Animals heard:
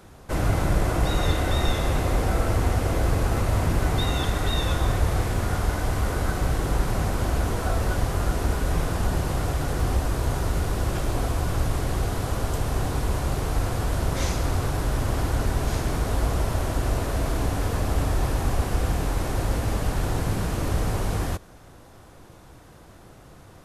Blue Jay